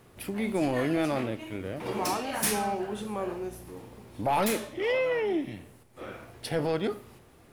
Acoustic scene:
crowded indoor